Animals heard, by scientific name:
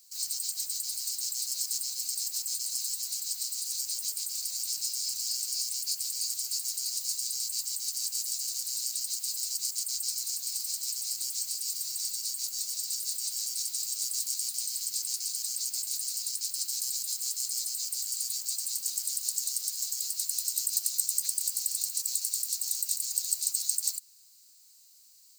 Euthystira brachyptera